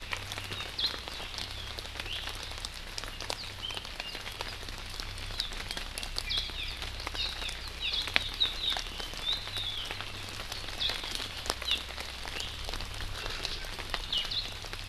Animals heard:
Apapane, Hawaii Amakihi, Iiwi